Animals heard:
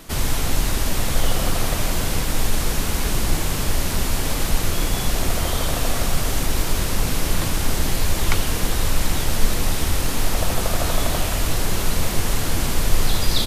Blue-headed Vireo, Downy Woodpecker, Ovenbird